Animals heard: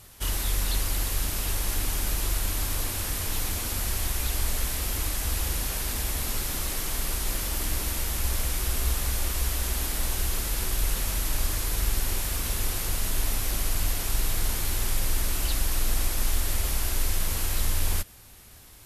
Eurasian Skylark, House Finch